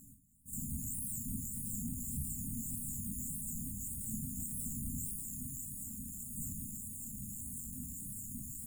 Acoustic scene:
subway